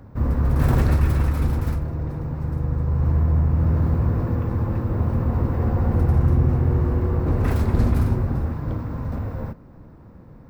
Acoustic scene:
bus